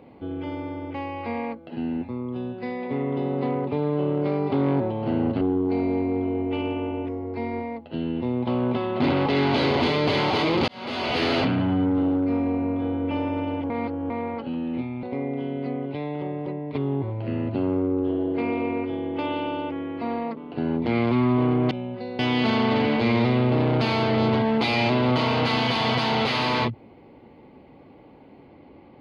Tele Bridge Arpeggio Theme
Boost on, bright switch off showing dynamic range. Recorded with an SM57 into a Steinberg UR824 using cubase with no sound processing or eq'ing.
sample, guitar, amplifier